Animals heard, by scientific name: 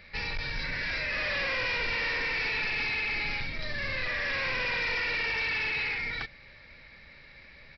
Adenomera diptyx, Physalaemus albonotatus